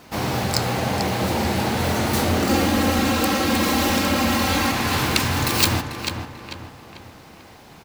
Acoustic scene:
restaurant